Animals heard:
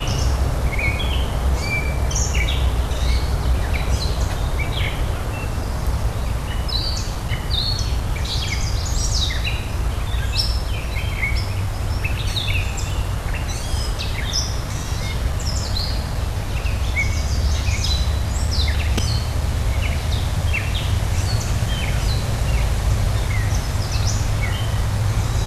Chestnut-sided Warbler, Gray Catbird